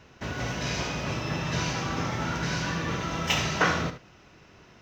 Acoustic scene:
crowded indoor